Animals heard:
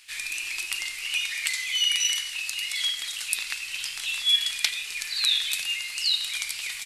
Iiwi, Red-billed Leiothrix